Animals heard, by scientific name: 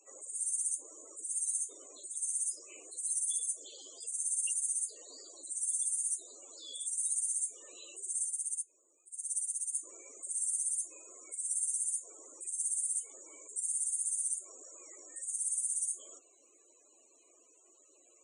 Sphaenorhynchus surdus